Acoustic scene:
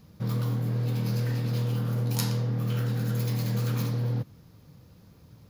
restroom